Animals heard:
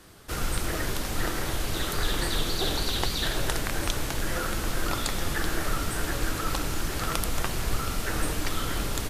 American Crow, Ovenbird